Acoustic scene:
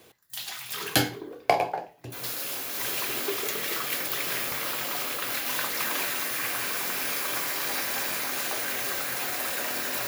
restroom